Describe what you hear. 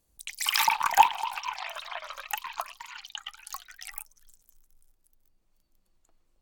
Water running, or being poured into a mug
aqua, bottle, filling, fluid, Liquid, pour, pouring, splash, stream, trickle, water